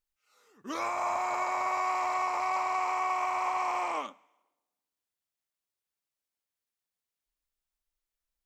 Kingly Yell - WITH reverb
Warrior aggressively yelling with added reverb.
Taken from my Viking audio drama: Where the Thunder Strikes
Check that story out here:
Never stop pluggin', am I right? haha.
I hope you this will be useful for you. Cheers~